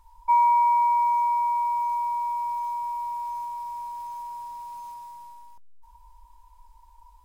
Sample of a saron key from an iron gamelan. Basic mic, some compression. The note is pelog 6, approximately a 'Bb'
saron, gamelan